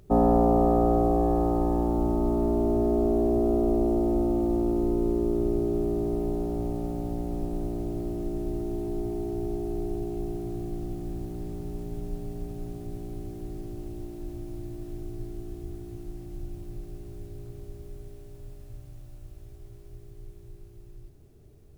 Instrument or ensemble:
grand piano